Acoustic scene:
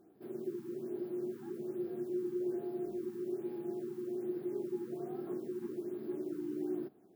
subway